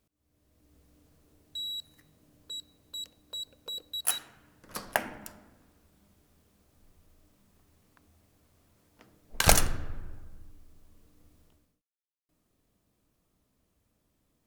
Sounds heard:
slam, door, domestic sounds and home sounds